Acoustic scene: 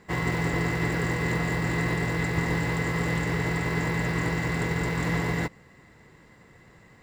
kitchen